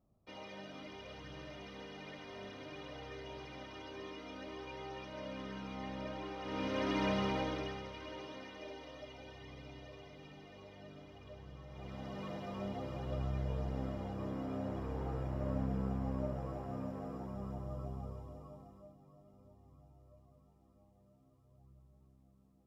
moving strings
Sampled impression of one of the sounds I made on my Roland D50.
D50, Synthesizer